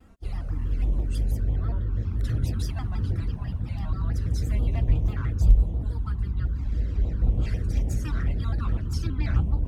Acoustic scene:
car